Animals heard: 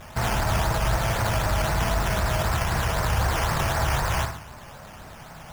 Black-capped Chickadee